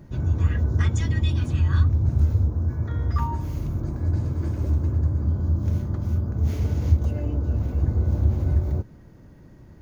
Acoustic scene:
car